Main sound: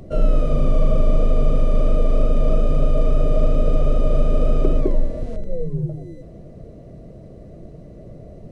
car